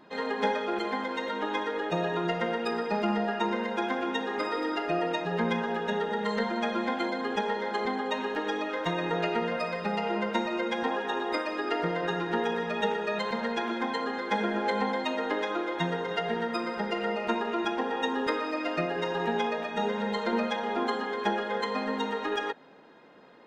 very emotional and dreamy lushful pluck sound creted using a 4play M4L device
made in albeton live.
string, pluck, film, movie